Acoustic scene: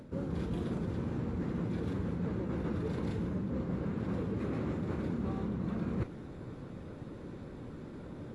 subway